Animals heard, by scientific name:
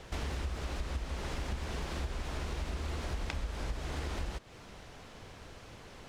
Chorthippus acroleucus